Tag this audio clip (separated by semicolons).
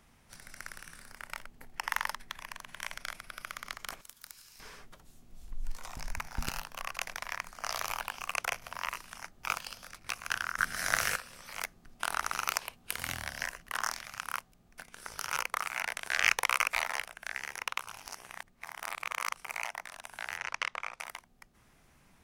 floor; foam; mat; scrape; scraped; scraping